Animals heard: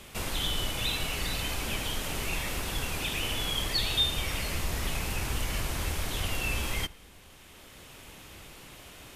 American Robin, Hermit Thrush